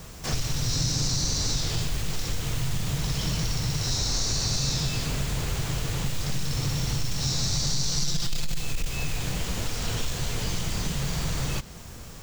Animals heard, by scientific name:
Magicicada tredecassini